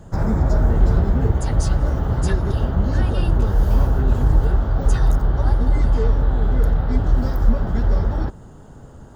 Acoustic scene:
car